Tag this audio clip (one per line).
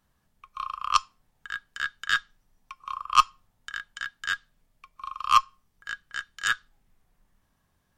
handheld
Guiros
percussional